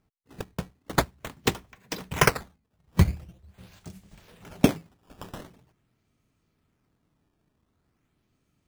Opening Antique Trunk - Latches and Opening
An attempt to fill a request for the sound of rummaging through a wooden chest (trunk) filled with wooden toys...this features the opening of the trunk and various latch/locks being used for opening/closing.
Gear: Zoom H6, XYH-6 X/Y capsule (120 degree stereo image), Rycote Windjammer, mounted on a tripod, late 1800s wooden trunk.